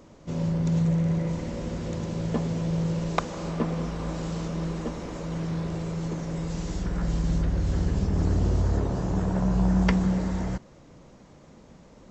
Spectre Ambient Soundscape
nightmare, spectre, phantom, Dreamscape, bogey, ghost, suspense, terrifying, anxious, horror, scary, Ambient, haunted, halloween, drama, spooky, thrill, fearful, terror, sinister, fear, dramatic, creepy